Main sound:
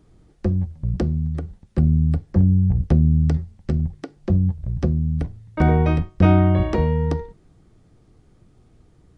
piano